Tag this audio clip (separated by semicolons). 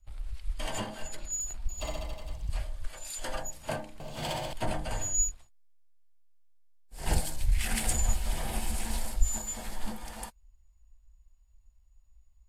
CZ; Czech; Pansk; Panska; wheelbarrow